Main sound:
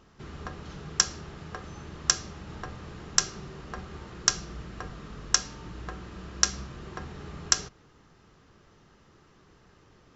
valve